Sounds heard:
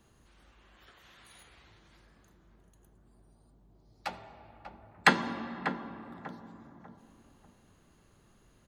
door open close